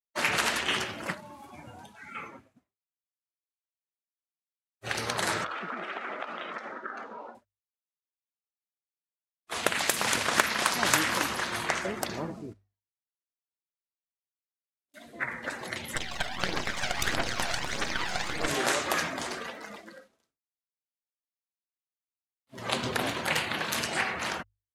190627 clapping crowd a scatter of applause
crowds with fewer clapping
clapping, applaud, applause